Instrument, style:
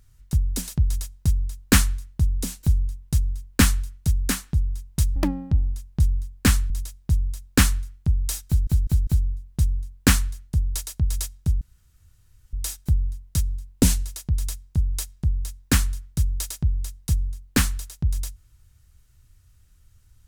drum kit, reggae